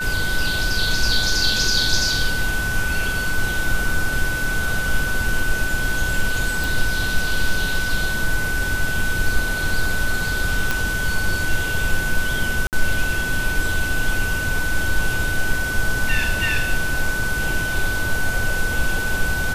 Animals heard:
Black-throated Green Warbler, Blackburnian Warbler, Blue Jay, Ovenbird, Red-eyed Vireo